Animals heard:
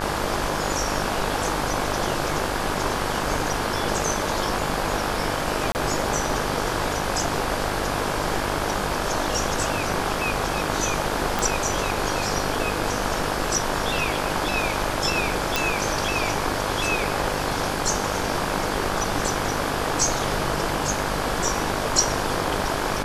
Brown Jay, Rufous-capped Warbler